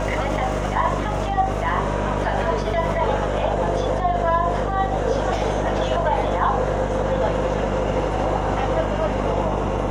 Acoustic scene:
subway